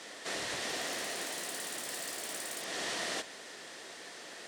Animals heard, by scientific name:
Chorthippus biguttulus